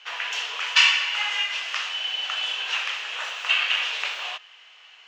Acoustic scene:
cafe